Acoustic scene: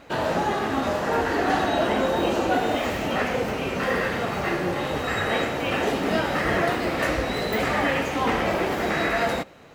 subway station